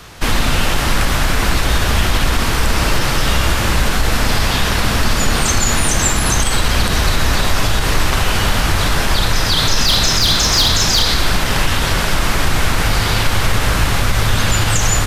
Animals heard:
Blackburnian Warbler, Ovenbird, Red-eyed Vireo